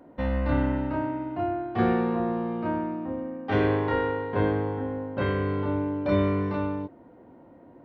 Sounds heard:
piano, keyboard (musical), musical instrument, music